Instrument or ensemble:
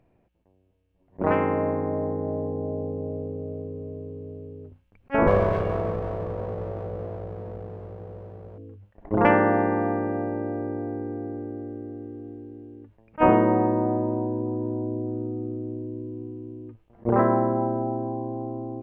electric guitar